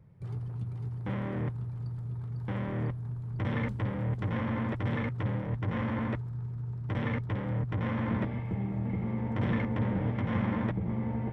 Amir - Sound Design Project i (again)
An abstract sound design project for school. Recording devices: DR-40
Editing software: Logic pro 9